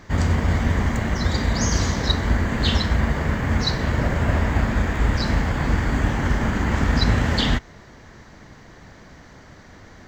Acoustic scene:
residential area